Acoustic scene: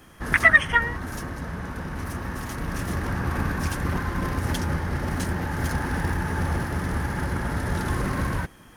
car